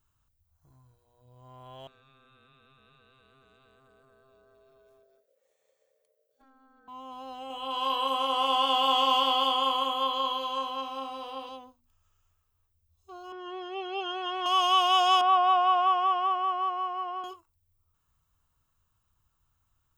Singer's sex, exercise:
male, long tones